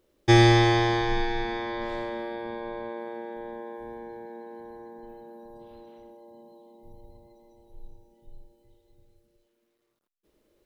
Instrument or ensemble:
harpsichord